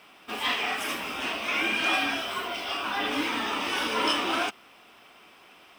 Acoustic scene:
restaurant